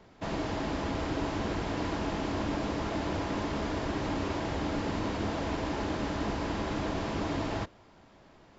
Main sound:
fan